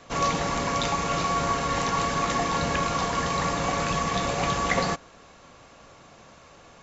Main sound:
pump